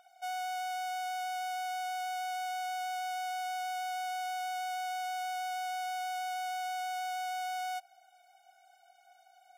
Transistor Organ Violin - F#5
Sample of an old combo organ set to its "Violin" setting.
Recorded with a DI-Box and a RME Babyface using Cubase.
Have fun!
combo-organ, vintage, raw, vibrato, electronic-organ, electric-organ, transistor-organ, analogue, string-emulation, strings, 70s, sample, analog